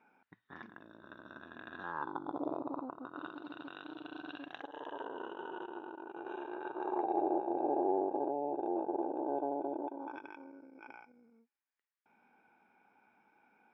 Inverse Growling
This sound is created by stretching your vocal cords in the back of your throat while doing an inverse hum.
First half my mouth was closed,
Second half I opened my mouth.
This is just a practice on loosening my throat. Providing me with more pitch options for voice acting.
I figure someone could use this for a monster or creature sound.